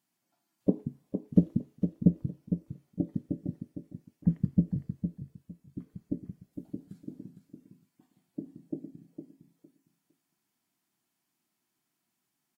Wobble with plastic (similar with pasteboard)
board, wobble, agaxly, plastic, piece